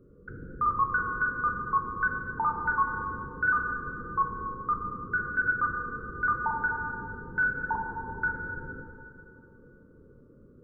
This piece can easily be looped time and time again.
scifi, ambience